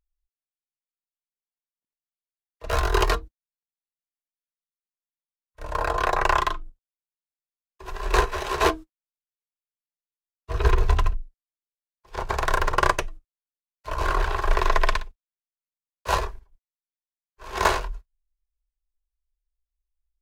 Heater grill scratches
This is a recording of the grill of a small blow heater, with 9 different hits, scratches and scrapes.
The sounds may be useful for metalic scrapes, monster vocalisations, sawing sounds, your imagination is the limit.
Edited in Adobe Audition, with noise reduction, and a noise gate.
machinery, office, mesh, growl, ZoomH4n, metal, H4n, steel